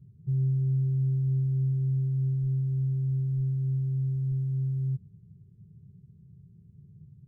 Sound sample of antique singing bowl from Nepal in my collection, played and recorded by myself. Processing done in Audacity; mic is Zoom H4N.
bowl, bronze, strike, percussion, tibetan-bowl, ding, clang, metal, drone, chime, metallic, hit, bell, meditation, harmonic, singing-bowl, gong, ting, brass, ring, tibetan